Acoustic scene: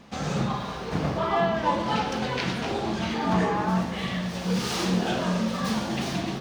crowded indoor